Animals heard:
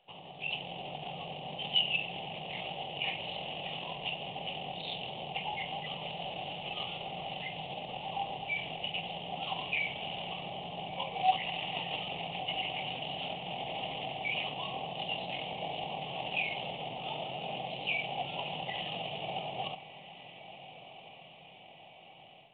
Gray Catbird, Red-winged Blackbird